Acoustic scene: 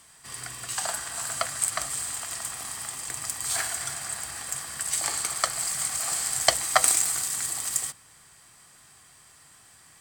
kitchen